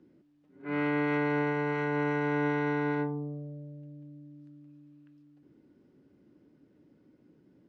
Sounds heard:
bowed string instrument, musical instrument, music